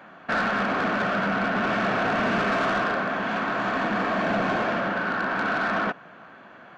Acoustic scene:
street